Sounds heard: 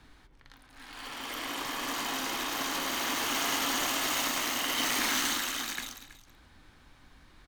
rattle (instrument), percussion, musical instrument, music